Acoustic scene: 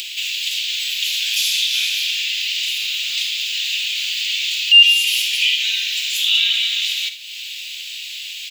subway station